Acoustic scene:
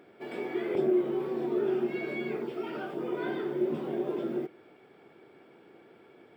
park